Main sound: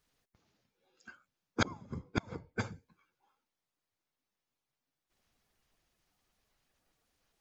cough